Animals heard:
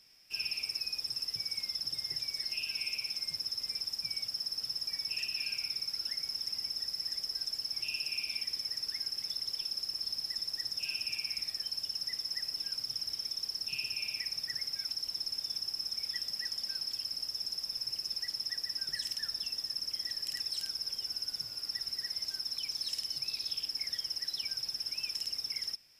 African Gray Hornbill, Red-chested Cuckoo, Slate-colored Boubou, White Helmetshrike